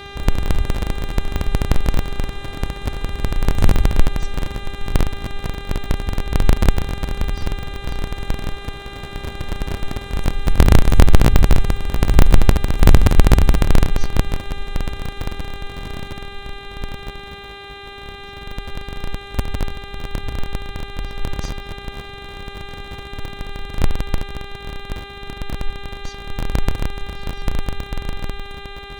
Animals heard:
Hawaii Amakihi